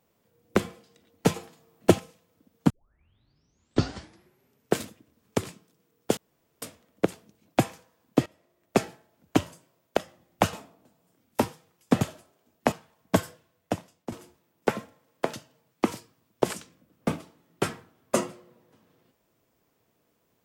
footsteps-metal-surface-03
field-recording, metal, footsteps